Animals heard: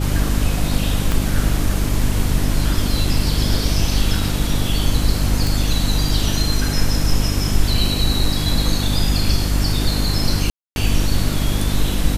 Black-throated Blue Warbler, Eastern Wood pewee, Red-eyed Vireo, Winter Wren